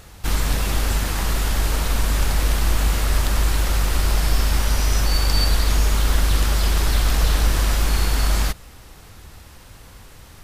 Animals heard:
Black-throated Green Warbler, Ovenbird